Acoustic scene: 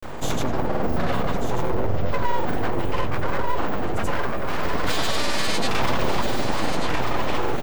bus